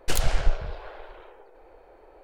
Firing Singleshot Rifle 2
Field recording of a rifle # 4.
rifle, firing, shooting, Firearm, gun, shot, FX, weapon